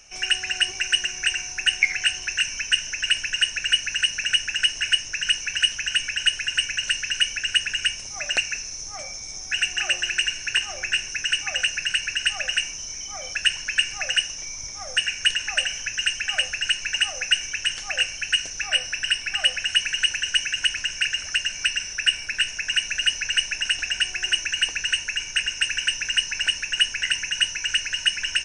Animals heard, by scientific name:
Leptodactylus podicipinus, Physalaemus cuvieri, Pithecopus azureus